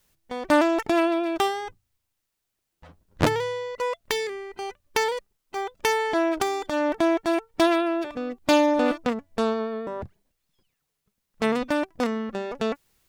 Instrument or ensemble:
acoustic guitar